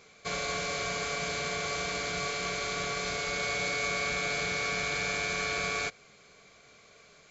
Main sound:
pump